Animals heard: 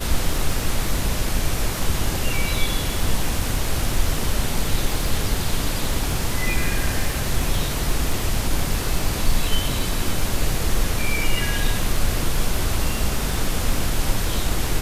Hermit Thrush, Ovenbird, Red-eyed Vireo, Wood Thrush